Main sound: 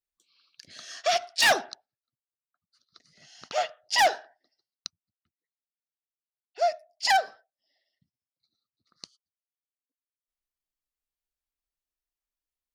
sneeze